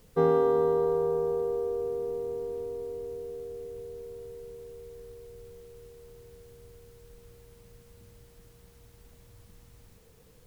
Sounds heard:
strum, guitar, plucked string instrument, musical instrument, music